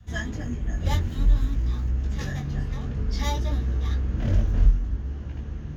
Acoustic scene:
car